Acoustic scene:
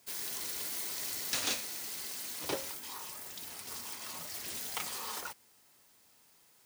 kitchen